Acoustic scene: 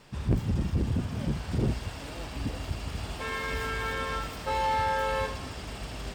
street